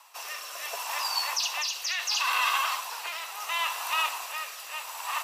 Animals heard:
Silvery-cheeked Hornbill